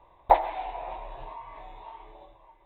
Strates Perc Labo
Different sounds mixed together.
beep, synth, wave